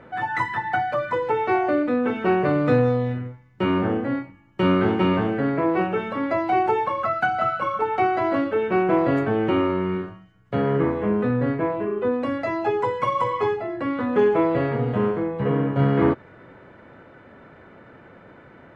Practice Files from one day of Piano Practice (140502)
Piano, Practice